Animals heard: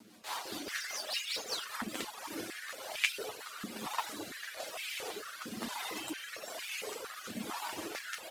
American Crow, Blackburnian Warbler, Chestnut-sided Warbler, Eastern Wood pewee, Wood Thrush